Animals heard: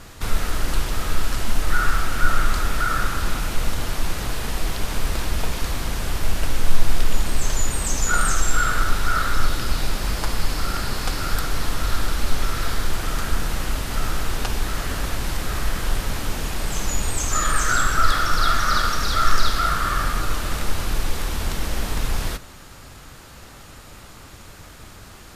American Crow, Blackburnian Warbler, Ovenbird, Pine Warbler